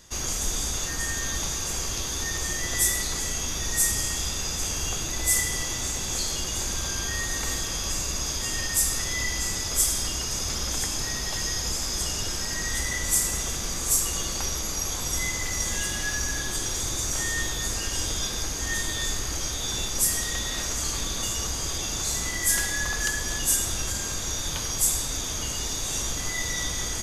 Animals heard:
Amazonian Pygmy-Owl, Bartlett's Tinamou